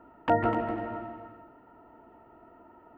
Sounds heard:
organ, keyboard (musical), musical instrument, music